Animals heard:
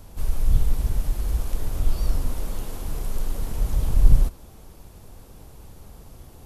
Hawaii Amakihi